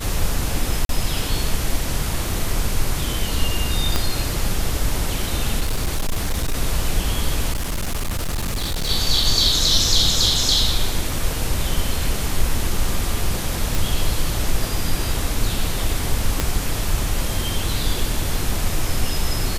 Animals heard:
Black-throated Green Warbler, Blue-headed Vireo, Eastern Wood pewee, Hermit Thrush, Ovenbird